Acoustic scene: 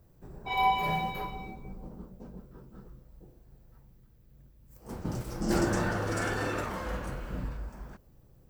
elevator